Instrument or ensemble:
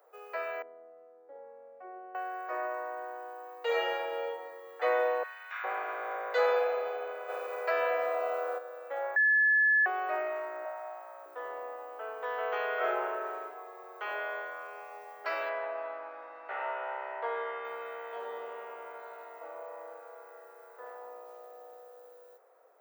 solo piano